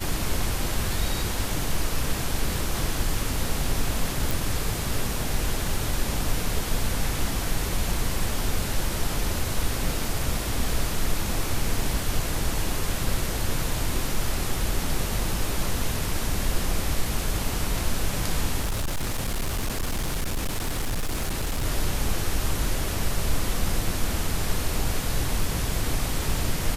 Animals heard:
Hermit Thrush